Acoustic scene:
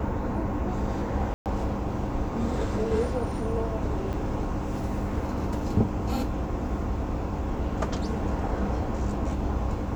bus